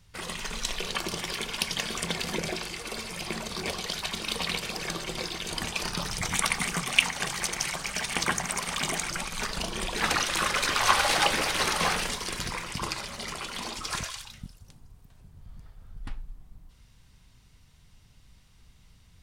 bath FX
recording of bath running with water being splashed then draining away recorded with SM58
drain, running-tap